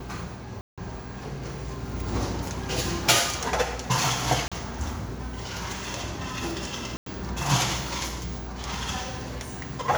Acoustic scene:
cafe